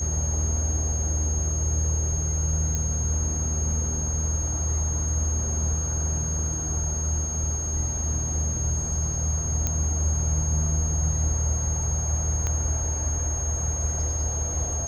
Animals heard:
Black-capped Chickadee